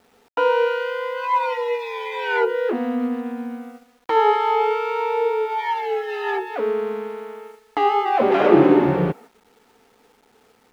39 second mixup
One of a group of three short pieces using arbitrarily generated pitches of various synthesized resonant tones manipulated in real time (random synth glitch?). Then I take out the parts I don't like.